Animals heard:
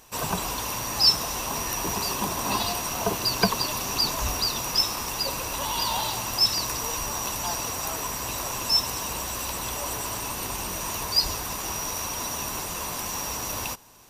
Cinnamon-chested Bee-eater